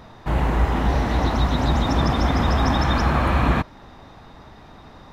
Small Train
Couldn't record too much of it unfortunately, but I got a hiss sound from the train coming down the rail. It was only the front and back part, nothing in between. That's why it's so short. Hope it's ok
Sony Cybershot Camera